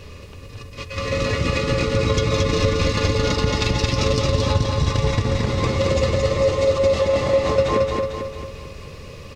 Dragging different kinds of stones, concrete blocks, on a concrete ground, looking for the sound of an opening grave, for a creepy show. Recorded with a zoom H2.
ambience, creepy, soundeffect, stone